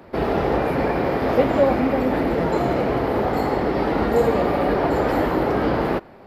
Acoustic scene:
crowded indoor